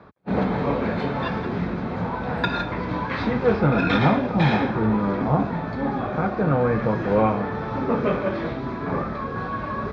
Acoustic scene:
restaurant